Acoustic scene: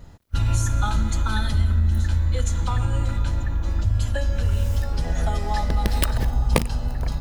car